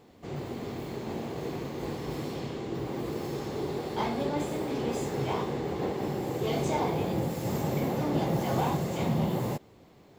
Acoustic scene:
subway